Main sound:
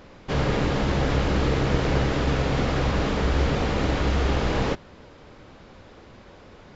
fan